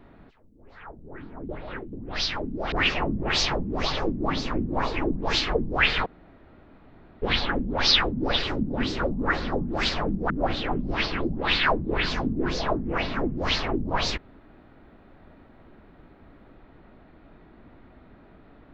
Noise Cache 3
Another weird sound made by "wah wah-ing" and echoing Audacity's noise choices.
weird, psychic, bass, noise, water, space